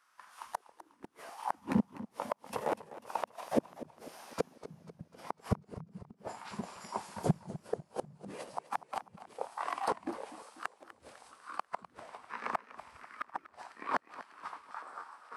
Walking up and down wooden steps with snow on them at different speeds.